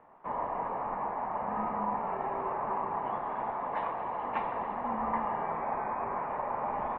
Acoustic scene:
park